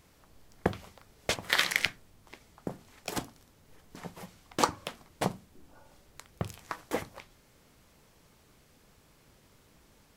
Shuffling on concrete: sport shoes. Recorded with a ZOOM H2 in a basement of a house, normalized with Audacity.